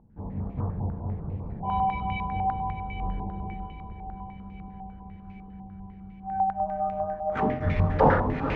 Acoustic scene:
elevator